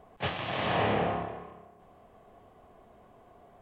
Some Djembe samples distorted